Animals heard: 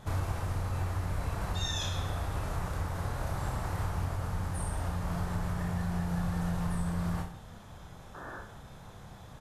Blue Jay, White-throated Sparrow